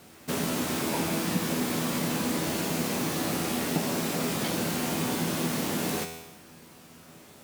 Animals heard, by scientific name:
Chorthippus mollis